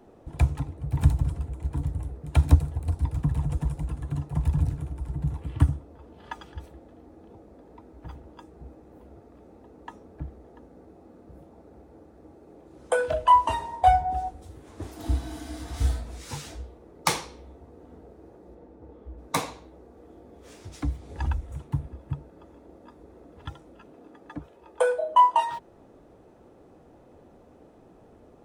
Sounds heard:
keyboard typing, light switch, phone ringing